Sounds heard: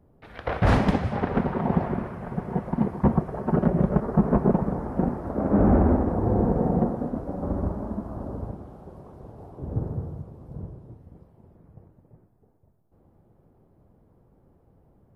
thunder, thunderstorm